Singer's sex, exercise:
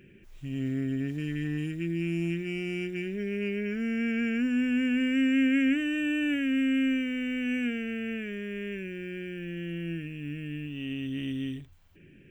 male, scales